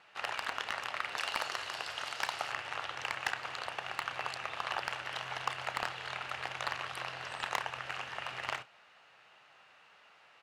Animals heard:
Tufted Titmouse